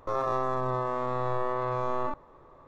Canada Goose Expanded 3
A time expanded goose, sounds a little like a stringed instrument or some type of horn - weird!